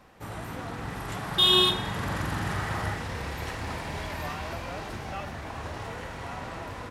Sounds recorded from roads of Mumbai.